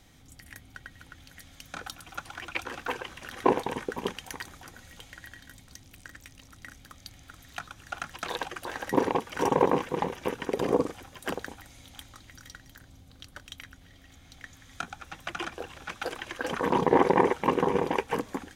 coffee boiling
I recorded the sound of coffee machine boiling
boiling, machine, mtc500-m002-s14, coffee